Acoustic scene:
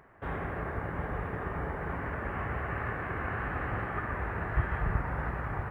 street